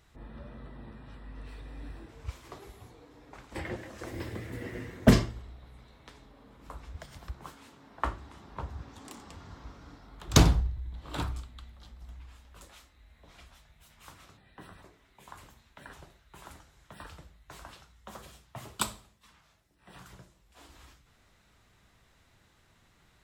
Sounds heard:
footsteps, light switch, window open close